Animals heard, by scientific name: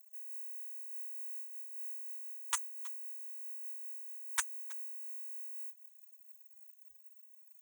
Leptophyes punctatissima